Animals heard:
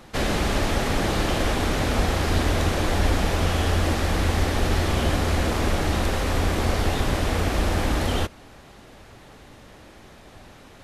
Red-eyed Vireo